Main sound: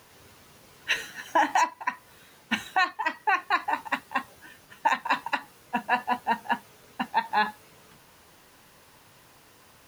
laughter